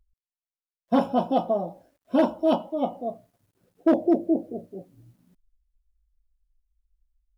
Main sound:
laughter